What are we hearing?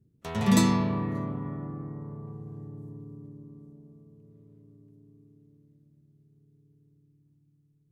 Flamenco Open Strings 2
Flamenco guitarist plays the open strings.
strings, chord, stereo, acoustic-guitar, instrument, nylon-strings, open-strings, flamenco